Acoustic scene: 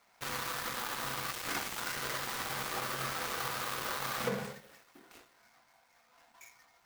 restroom